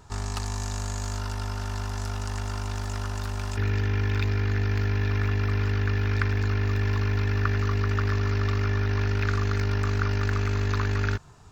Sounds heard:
coffee machine